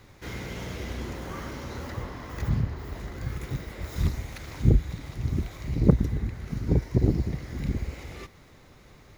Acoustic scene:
residential area